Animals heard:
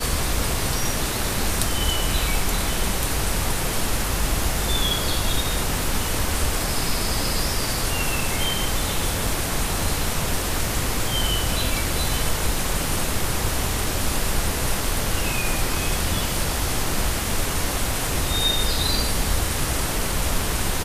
Hermit Thrush, Orange-crowned Warbler